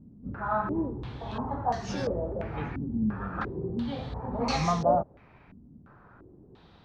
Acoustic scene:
restaurant